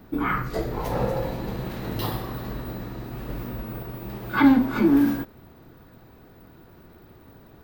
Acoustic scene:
elevator